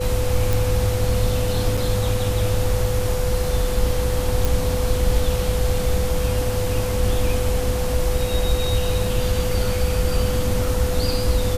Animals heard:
Eastern Wood pewee, Mourning Warbler, White-throated Sparrow